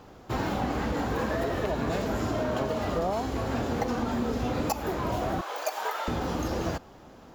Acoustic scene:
restaurant